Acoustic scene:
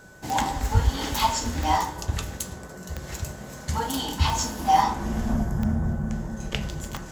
elevator